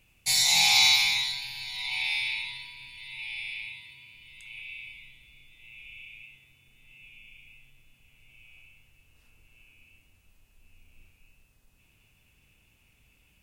Clang violent swing 2
A metal spring hit with a metal rod, recorded in xy with rode nt-5s on Marantz 661. Swinging backwards and forwards